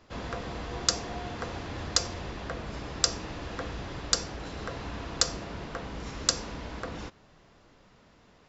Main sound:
valve